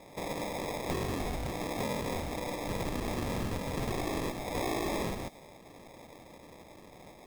Flock of crows fly & croak around a house in Ostankinskiy district, Moscow
Roland R-26 XY mics